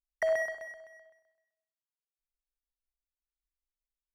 A synthesized high tech input menu select sound to be used in sci-fi games. Useful for all kind of menus when having the cursor moving though the different options.